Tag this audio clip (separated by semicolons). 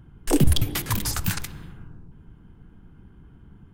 cyborg; clack; hi-tech; robot